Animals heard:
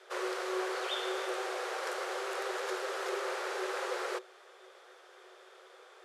Red-eyed Vireo